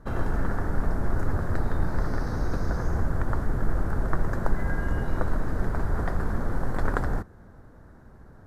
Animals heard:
Black-throated Blue Warbler, Wood Thrush